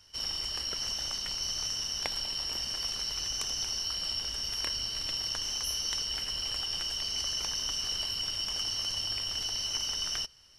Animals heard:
White-eared Ground-Sparrow